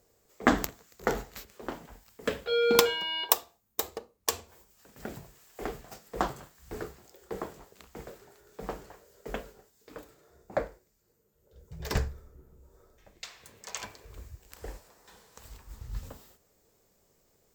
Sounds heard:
bell ringing, door open close, footsteps, light switch